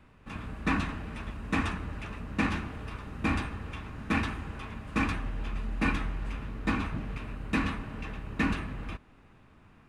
110817- piledriver from cab
17.08.2011: eighteenth day of ethnographic research about truck drivers culture. Renders in Denmark. The river port in the center of Renders. Unbelievable noisy and beautiful sound of piledrivers and drill. During the unload some steel staff. Sound recorded from the truck cab perspective.
drill, drone, field-recording, machine, noise, piledriver, rhythm